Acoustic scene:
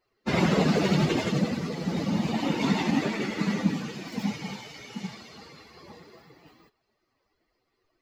subway station